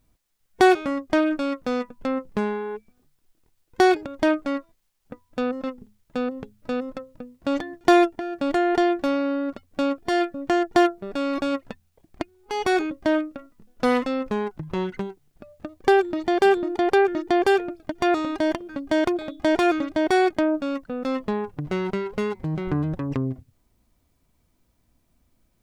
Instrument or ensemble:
acoustic guitar